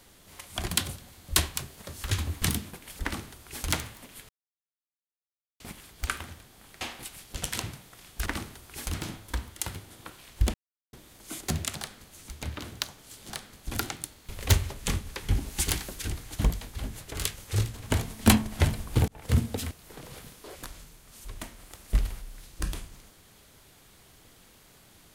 Recorded in Japan, Nagano, Ina, in a traditional Japanese farmhouse in the Japanese alps. Randomly walking around on tatami and wooden floors. An experiment recording footsteps in stereo (Zoom H2n recorder), hanging the recorder just above my feet. It's not perfect (too much background noise, sometimes some handling noises), but with the right editing I think you can get some cool samples out of this. Check out the other take as well.